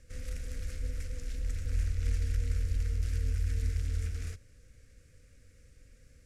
Hell the "center of earth"
fire, wind, hell, earth, water